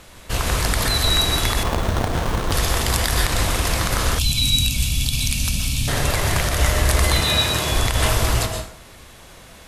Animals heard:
Black-capped Chickadee, Wood Thrush